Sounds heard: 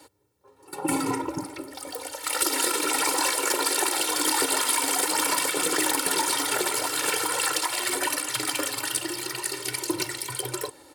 trickle and dribble, toilet flush, pour, liquid, domestic sounds and home sounds